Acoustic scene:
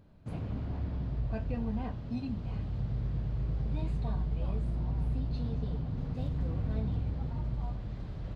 bus